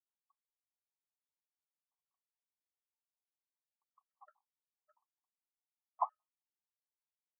Another reload of the beretta m9. recorded with a non-filtered condenser mic.